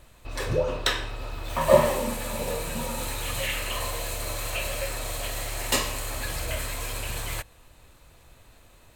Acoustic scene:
restroom